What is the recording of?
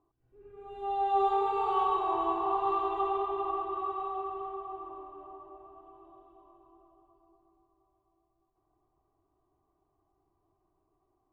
A short choral sample. Part of my atmospheres and soundscapes pack which is designed for use as intros/fills/backgrounds etc.
ambience, atmosphere, choir, choral, church, electro, electronic, music, processed, synth, voice